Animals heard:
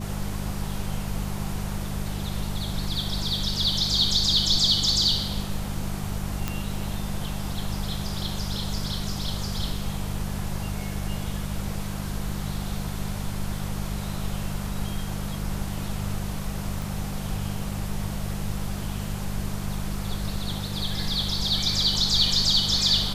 Ovenbird, Red-eyed Vireo